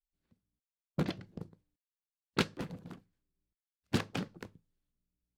A small stack of books falling off a bench onto the floor. It's been recorded 4 different times in this file.